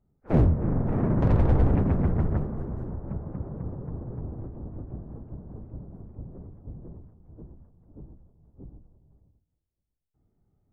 Some kind of rapid-fire pulse cannon.
cannon, drop, laser, sci-fi, shot, weapon